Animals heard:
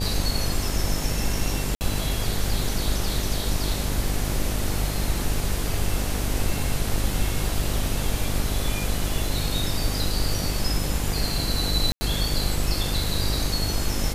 Hermit Thrush, Ovenbird, Red-breasted Nuthatch, Winter Wren